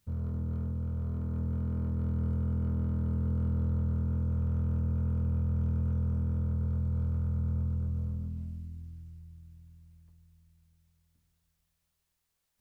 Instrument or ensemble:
contrabass